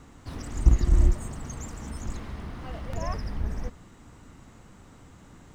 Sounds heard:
bird vocalization and bird call and bird song, bird, wild animals, animal